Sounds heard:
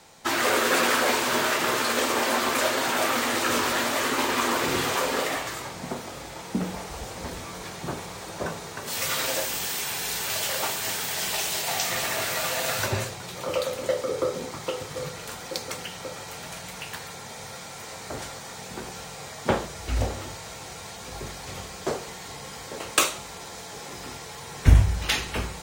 door open close, footsteps, light switch, running water, toilet flushing